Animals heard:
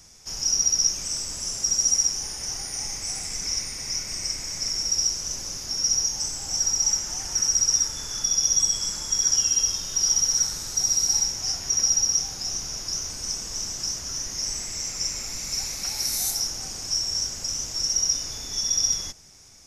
Amazonian Grosbeak, Black-faced Antthrush, Golden-crowned Spadebill, Plumbeous Antbird, Ruddy Pigeon, Thrush-like Wren, unidentified bird